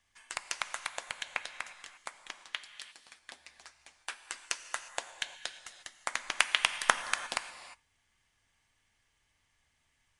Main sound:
clapping